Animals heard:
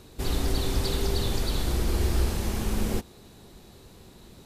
Ovenbird